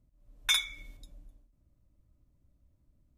two bottles hitting against each other